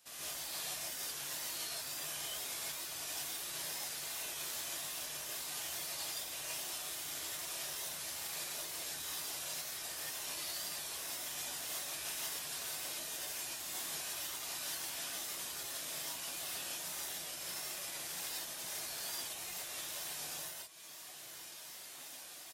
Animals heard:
Black-throated Green Warbler